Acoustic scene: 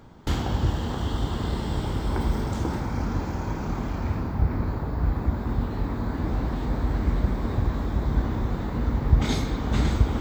residential area